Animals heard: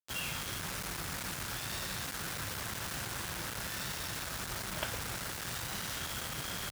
Streaked Saltator, unidentified bird